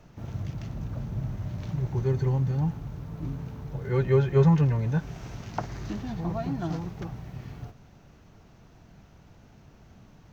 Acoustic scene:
car